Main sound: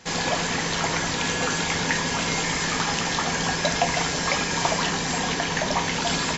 pump